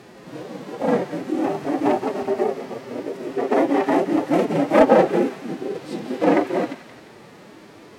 waxing surfboard
Waxing a surfboard